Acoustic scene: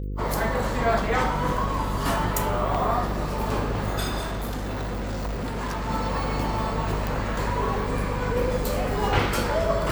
cafe